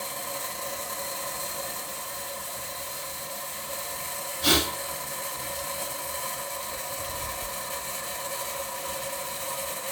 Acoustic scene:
restroom